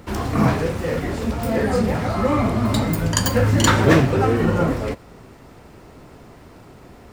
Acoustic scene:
restaurant